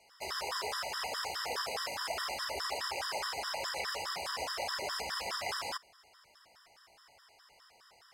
Ambience-Wildlife Duncan Southern Ontario
A field recording of a field near Duncan Ontario.
Actually Mono
sennheiser 412
SD 552
Ambience, birds, bugs, Duncan, Field-Recording, insects, nature, Ontario, wildlife